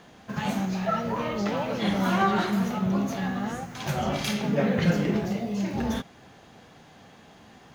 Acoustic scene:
crowded indoor